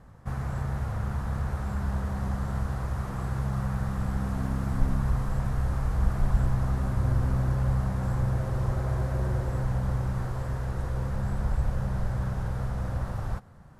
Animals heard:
unidentified bird